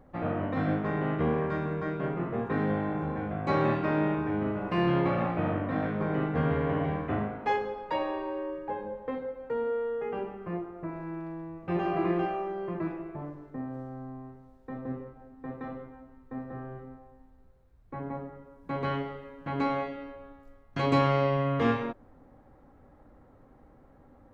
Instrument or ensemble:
solo piano